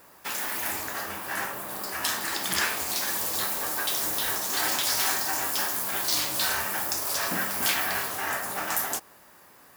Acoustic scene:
restroom